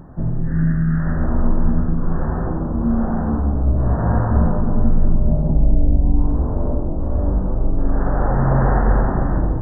This sound effect illustrates somebody wrecking something in the distance
background, alien, ambient, effect, world, tunnel, tension, hammer